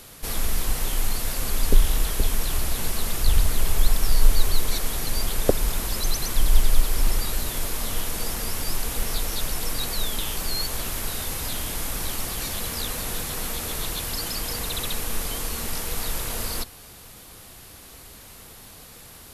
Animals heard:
Eurasian Skylark, Hawaii Amakihi